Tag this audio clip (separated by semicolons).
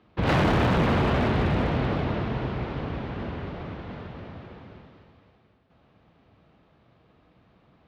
bomb; explosion; explode